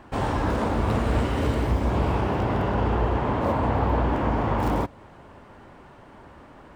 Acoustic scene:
street